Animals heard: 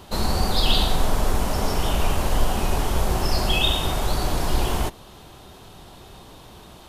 Eastern Phoebe, Eastern Wood pewee, Red-eyed Vireo, Scarlet Tanager